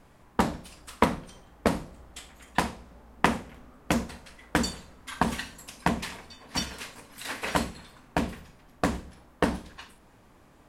masse demolition gp
man hitting a wall with a sledge wave stereo ,48kHz ,16bits,recorded with H4N zoom with internal mics and home made softy
field, outside, recording